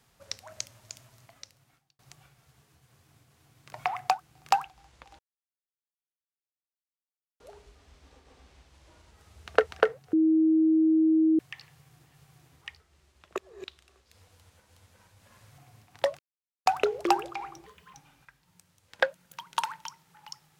A synthesised sound of water drops with reverb.
water, atmosphere, processed, drips, ambience, electronic, drops, synth